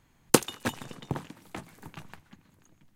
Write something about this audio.
rock thrown off steep rocky cliff near Iron lakes just south of yosemite.